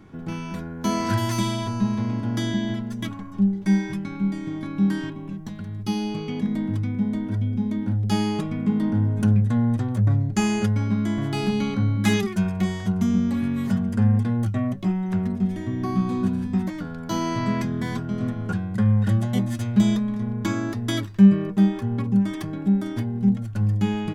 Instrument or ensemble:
acoustic guitar